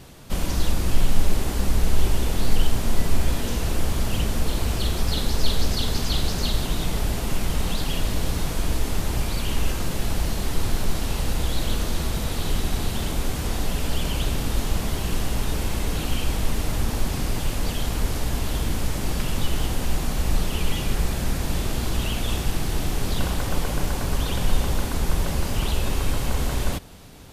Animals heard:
Ovenbird, Red-eyed Vireo, Yellow-bellied Sapsucker